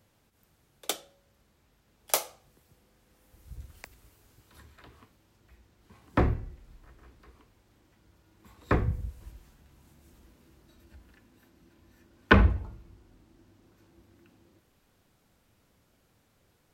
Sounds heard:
light switch, wardrobe drawer open close